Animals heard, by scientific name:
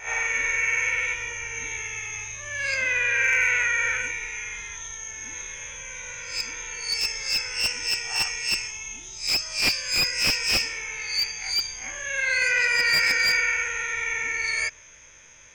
Boana raniceps, Dendropsophus minutus, Leptodactylus labyrinthicus, Phyllomedusa sauvagii, Physalaemus albonotatus